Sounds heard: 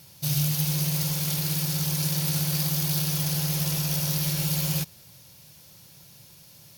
microwave, running water